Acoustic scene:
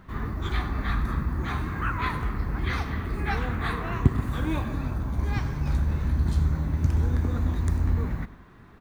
park